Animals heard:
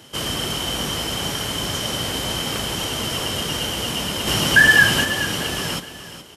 Long-tailed Manakin